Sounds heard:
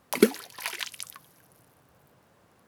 water, splash and splatter, liquid